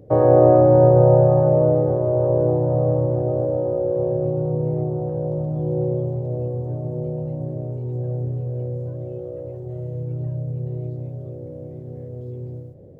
Fading piano chord without initial attack, bell like sound, rich chord
bell, piano, fading, chord, drone